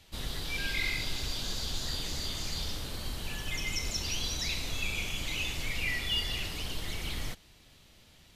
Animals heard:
Black-and-white Warbler, Black-capped Chickadee, Chestnut-sided Warbler, Ovenbird, Red-eyed Vireo, Rose-breasted Grosbeak, Wood Thrush